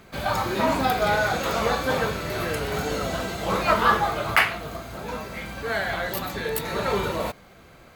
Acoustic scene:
crowded indoor